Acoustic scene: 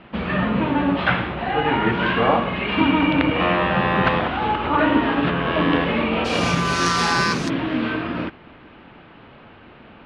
crowded indoor